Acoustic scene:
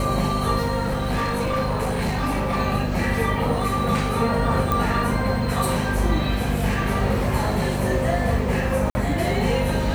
cafe